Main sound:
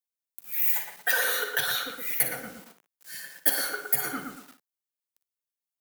cough